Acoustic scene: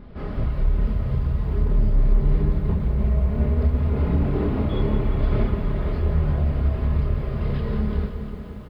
bus